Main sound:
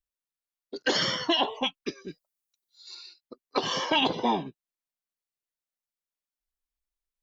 cough